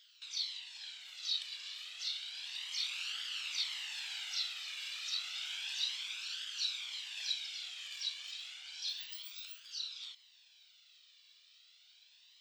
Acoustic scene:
residential area